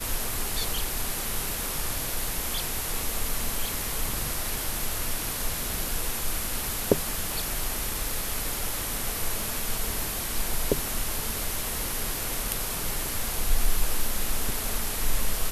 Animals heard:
Hawaii Amakihi, House Finch